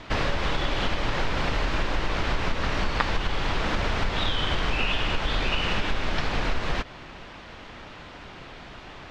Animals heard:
Red-eyed Vireo, Scarlet Tanager